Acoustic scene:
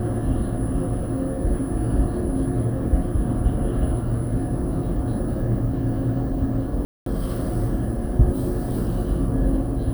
elevator